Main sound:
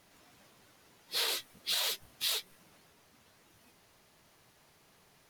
sniff